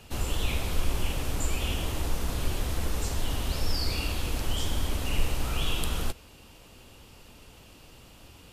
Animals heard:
Black-capped Chickadee, Eastern Wood pewee, Red-eyed Vireo, Scarlet Tanager